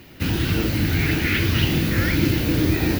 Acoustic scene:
park